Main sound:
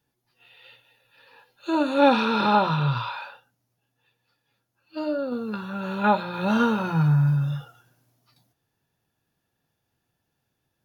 sigh